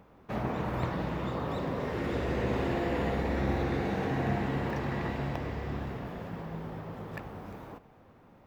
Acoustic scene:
residential area